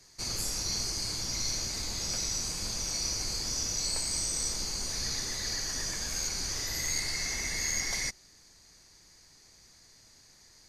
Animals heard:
Amazonian Barred-Woodcreeper, Cinnamon-throated Woodcreeper